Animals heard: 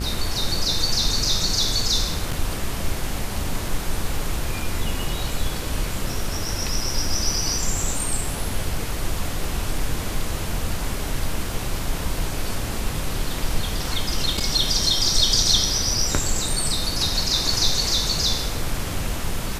Blackburnian Warbler, Hermit Thrush, Ovenbird